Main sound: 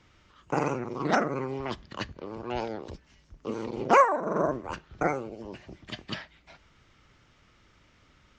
dog bark